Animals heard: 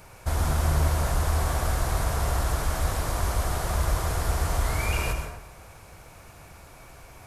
Great Crested Flycatcher